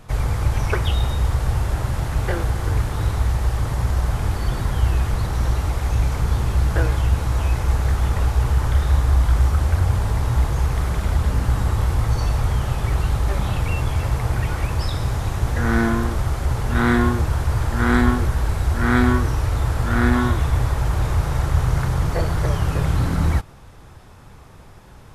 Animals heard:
American Robin, Gray Catbird